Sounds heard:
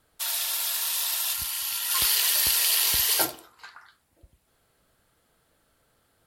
running water